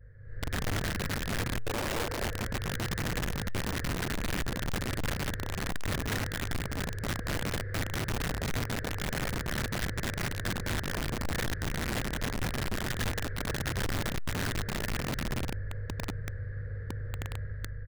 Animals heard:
Hawaiian Petrel